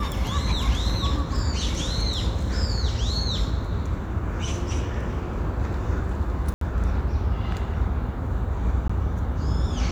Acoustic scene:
park